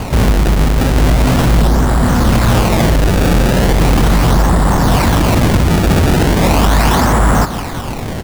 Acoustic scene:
street